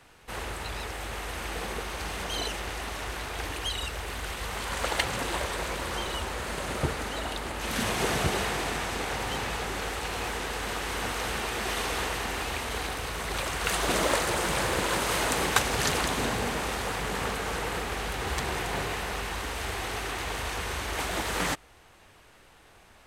Waves and seagulls
Sea waves medium and a few cries of seagulls swirl, dull roar of the sea beyond.